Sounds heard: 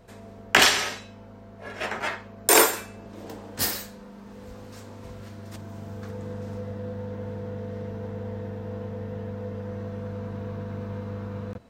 cutlery dishes, microwave